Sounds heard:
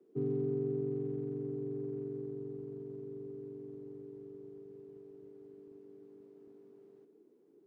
strum, guitar, plucked string instrument, musical instrument, music